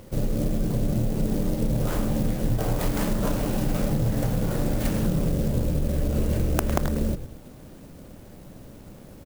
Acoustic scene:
elevator